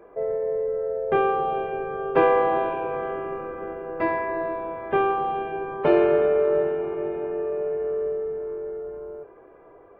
mixed chord progression
A small chord progression created on flstudio using piano-one and a custom reverb of my own
ambient, chill-out, melodic, Piano